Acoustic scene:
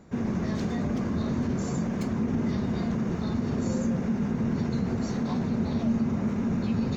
subway